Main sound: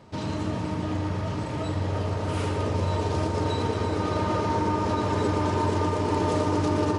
train